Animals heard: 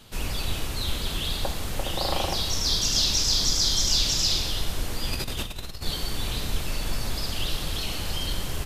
Black-throated Green Warbler, Eastern Wood pewee, Hairy Woodpecker, Ovenbird, Red-eyed Vireo, Scarlet Tanager